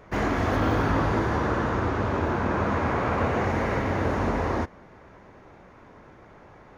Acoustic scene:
street